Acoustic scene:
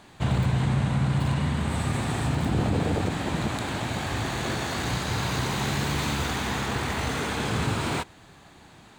street